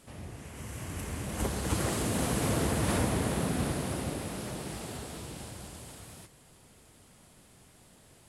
Sea shore at night-BRV
Waves at night at shoreline at Santa Clara beach, Panama - Olas en la noche en la costa de Playa Santa Clara, Panama
Beach, Olas, Playa